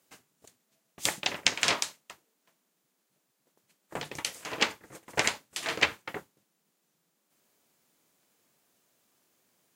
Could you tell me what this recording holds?
Handling Paper and flapping it
Handling a paper, flapping it, then doing a handing-the-paper-to-someone motion
wave, paper